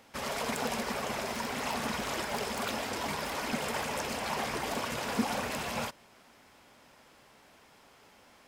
Soft flowing water very close to the river
Sound of water flowing in the river.
agua, flow, fluir, naturaleza, nature, rio, river, water